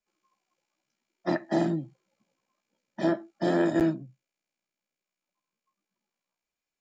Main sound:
throat clearing